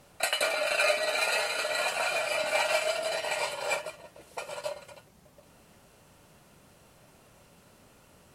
Rolling Can 05
Sounds made by rolling cans of various sizes and types along a concrete surface.
aluminium, roll, steel, can, rolling, tin, tin-can